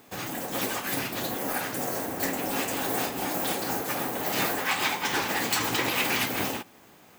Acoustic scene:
kitchen